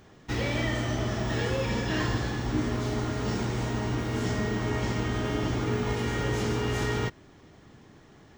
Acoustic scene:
cafe